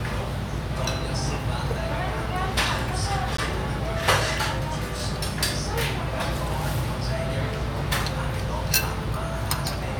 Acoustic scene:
restaurant